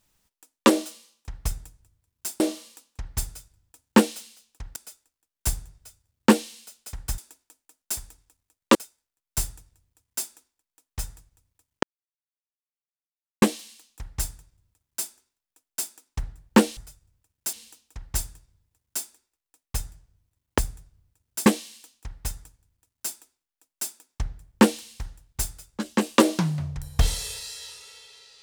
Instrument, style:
drum kit, rock